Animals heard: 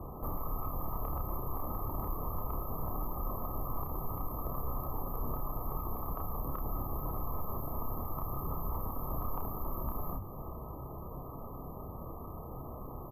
Hermit Thrush, Winter Wren